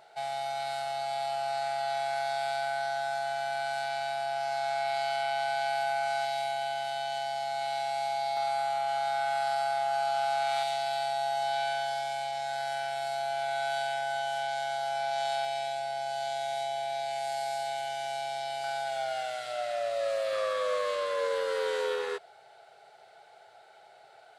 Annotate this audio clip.
10-01-08 Waikiki Thunderbolt 1000T high pitched
Wednesday, October 1st, 2008. 11:45am. Civil Defense monthly test of a Federal Signal 1000T (3-phase, 5/6 port ratio, "high" chopper voltage tap). This siren is located at the Waikiki Library. I was at about 100ft away from it. Used an Edirol R-09(AGC off, LOW CUT on, MIC GAIN low, INPUT LEVEL 30) + Sound Professionals SP-TFB-2 Binaurals.
Strangely higher pitched than other Thunderbolt 1000Ts. This one sounded but did not rotate, hence the steady sound output.